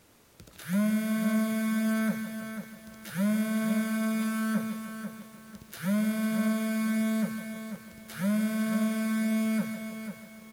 2 Vibrating mobile phone
Vibrating mobile on the table.
CZ, Czech, Mobile, Office, Panska, Vibration